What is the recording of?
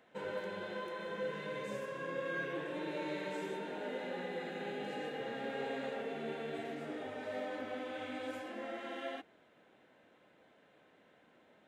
20110520.TLVictoria Kyrie e leison
fragment of choral piece by 16th century Spanish composer Tomas Luis de Victoria, as performed by Coro del Ateneo de Sevilla on May 2011 at Iglesia de San Alberto, Seville. MKH60 + MKH30 into Shure FP24, PCM M10 recorder. Decoded to mid-side stereo with free Voxengo VST plugin. Recorded with permission
spanish, heavenly, music, choir, polyphony